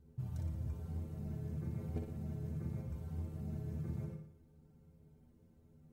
Bowling ball being rolled down an alley. No striking of pins and no diminishment of modulation as ball rolls.